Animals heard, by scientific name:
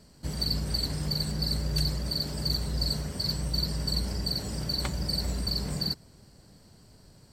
Gryllus pennsylvanicus